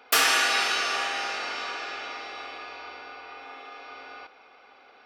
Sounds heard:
hi-hat, cymbal, percussion, musical instrument, music